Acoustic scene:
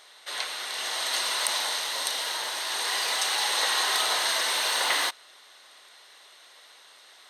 subway station